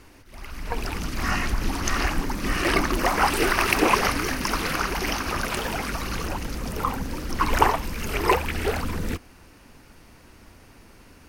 lake boadella waves
Binaural field-recording of the small waves created at the Boadella artifical lake in Catalonia.
okm-II, waves, water, lake, field-recording, soundman, h1, nature, binaural, zoom, boadella, ambiance